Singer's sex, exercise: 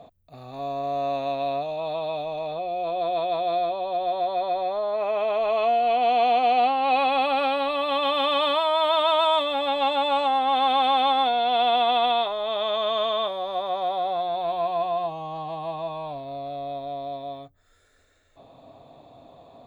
male, scales